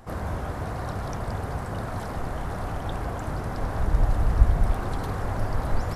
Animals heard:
American Goldfinch